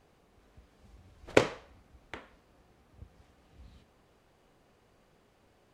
A hat being thrown the floor
floor, hat, impact